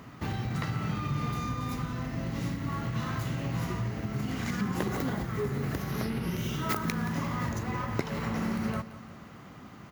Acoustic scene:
cafe